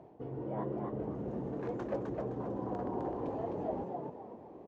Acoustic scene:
subway